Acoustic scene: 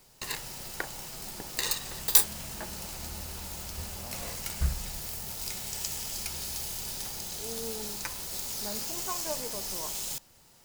restaurant